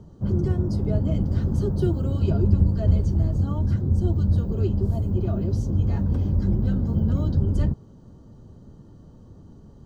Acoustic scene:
car